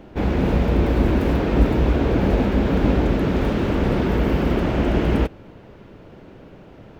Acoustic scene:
subway